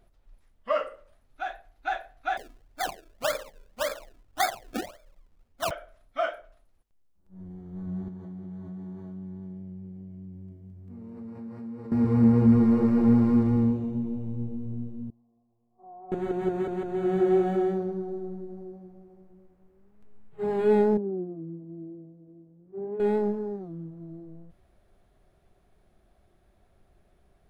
horror theme
school, cool, synthesized, project, crunch, music, saturday